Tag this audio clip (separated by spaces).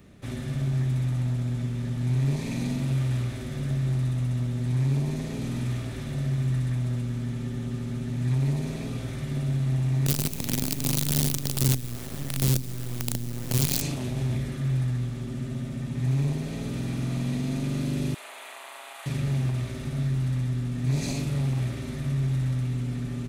automobile car engine ignition sports v-6 vehicle